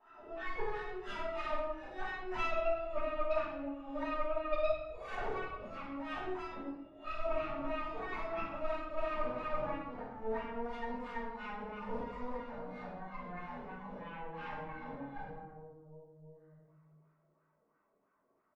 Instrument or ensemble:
acoustic guitar